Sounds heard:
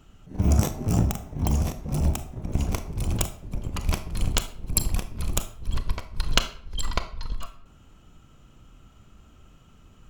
mechanisms